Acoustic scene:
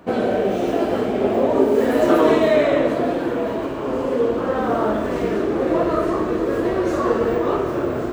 subway station